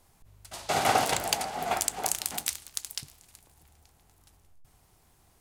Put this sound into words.
water - ice - throwing a handful of ice cubes onto an aluminum roof 03
Throwing a handful of ice cubes onto an aluminum roof so that they slide down and fall onto concrete.